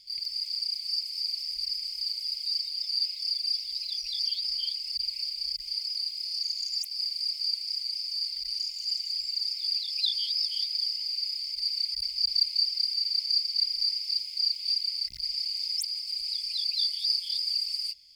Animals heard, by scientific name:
Gryllus campestris